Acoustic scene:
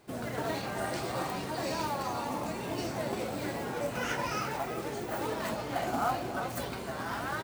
crowded indoor